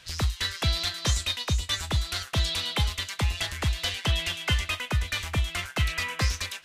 TR LOOP - 0502
goa goa-trance goatrance loop psy psy-trance psytrance trance
loop, trance, psytrance, goatrance, goa-trance, psy-trance